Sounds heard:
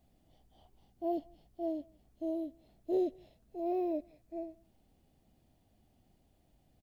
speech, human voice